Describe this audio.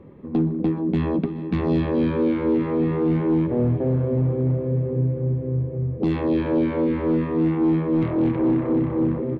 Space guitar noise. The question has always been…what is the space between space?